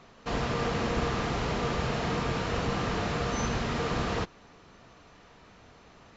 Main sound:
fan